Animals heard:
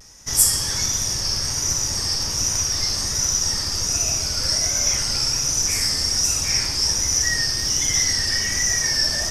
Black-faced Antthrush, Gray Antbird, Hauxwell's Thrush, Plain-winged Antshrike, Plumbeous Pigeon